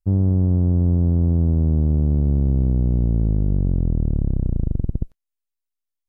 The term, "Pyew!" does not refer to a funky smell. It's a crude way of referring to the sound of a single shot of a ray gun or laser weapon. This is a very long sound effect that beginnings with the highest possible squealing "Pyew!" and very slowly descends to the lowest depths. What you can do with it is limited only to your imagination and creativity.
Every effort has been made to eliminate/reduce hum and distortion (unless intentionally noted).